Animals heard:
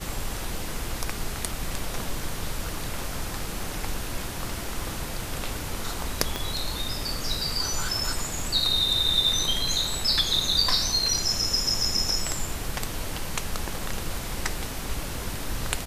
Golden-crowned Kinglet, Winter Wren